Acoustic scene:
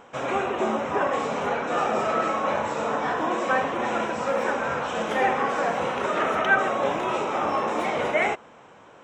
cafe